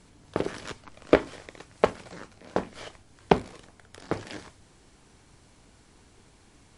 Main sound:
footsteps